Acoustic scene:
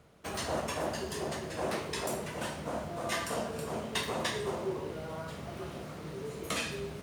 restaurant